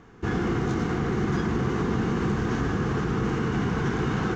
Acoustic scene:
subway